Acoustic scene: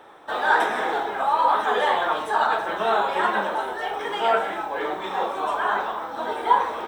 crowded indoor